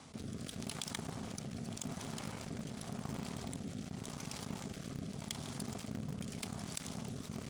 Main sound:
fire